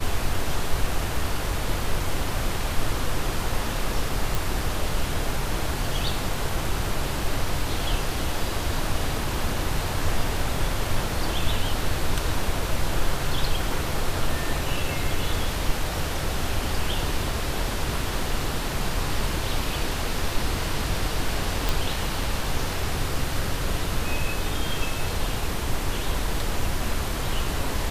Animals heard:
Hermit Thrush, Red-eyed Vireo